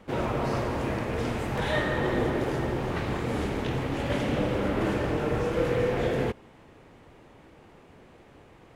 British Museum ambience 2
The ambience of the large spaces of the British Museum in London. Begins with the creaking of a chair. There are voices and lots of natural reverb due to the vast size and hard surfaces. There is also a general background noise from ventilation and heating systems. Minidisc recording May 2008.